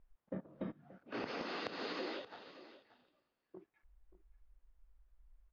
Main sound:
sniff